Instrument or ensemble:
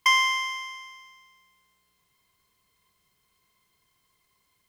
clavisynth